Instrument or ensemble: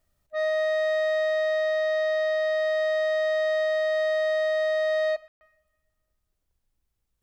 accordion